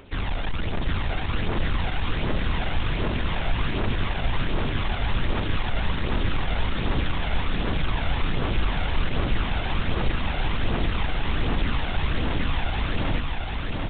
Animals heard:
Golden-crowned Kinglet